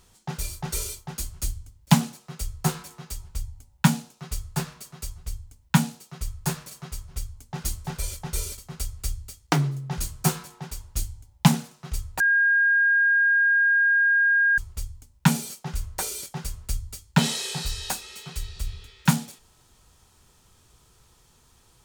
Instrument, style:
drum kit, middleeastern